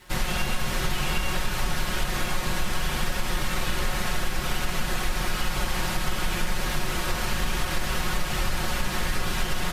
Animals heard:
Unknown